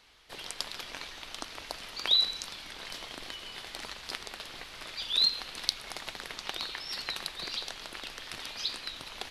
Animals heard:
Iiwi